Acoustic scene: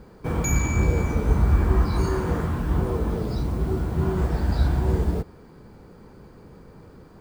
residential area